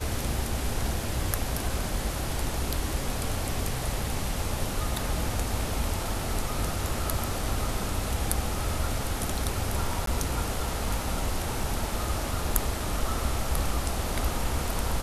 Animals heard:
Canada Goose